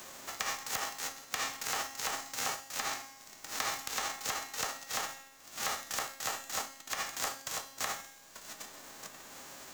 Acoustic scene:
kitchen